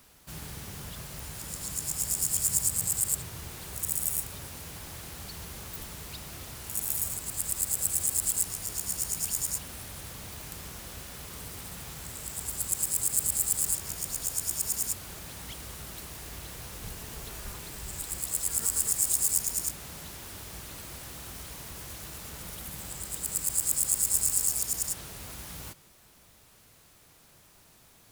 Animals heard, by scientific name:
Pseudochorthippus parallelus